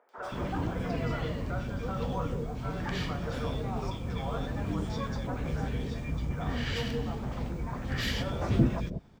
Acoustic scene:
crowded indoor